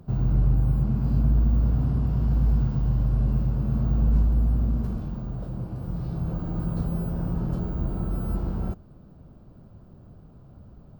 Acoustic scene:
bus